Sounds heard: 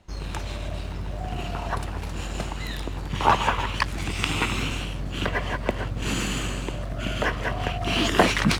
dog, domestic animals and pets, animal